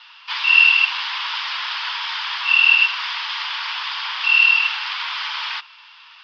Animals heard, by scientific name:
Oecanthus pellucens